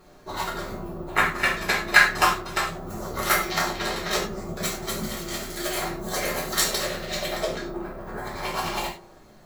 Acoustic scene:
restroom